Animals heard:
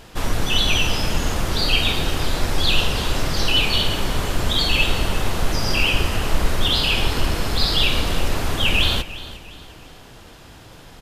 Black-throated Green Warbler, Ovenbird, Pine Warbler, Red-eyed Vireo